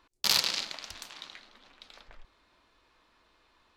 Marbles Rolling
Marbles falling on hardwood floor and rolling.
field-recording, home-made, Marbles